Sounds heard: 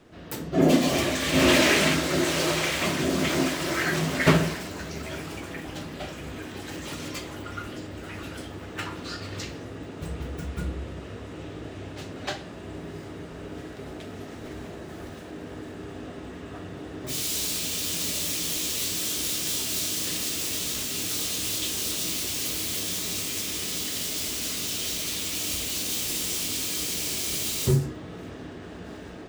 running water, toilet flushing